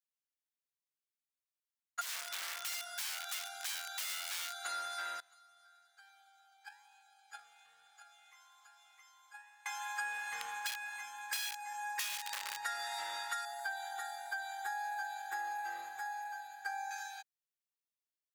Piano & Synth from DAW message for additional services